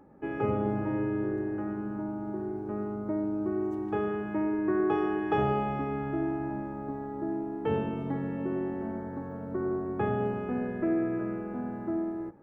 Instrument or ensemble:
solo piano